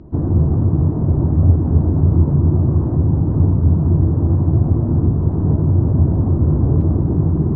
and sound editing.
ambience, ambient, scooba, soundscape, synthetic, underwater, water